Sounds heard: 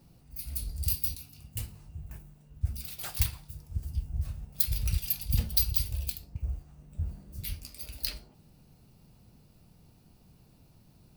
footsteps, keychain